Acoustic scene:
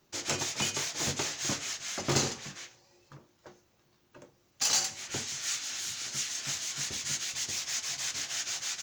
kitchen